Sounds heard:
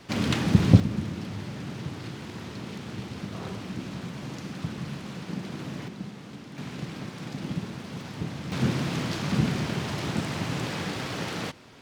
thunder, rain, thunderstorm, water